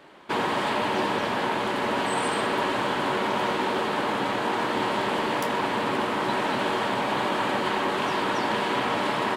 Noise of ventilation.
Recorded 2012-09-28 01:30 pm.
noise, Omsk, Russia, ventilation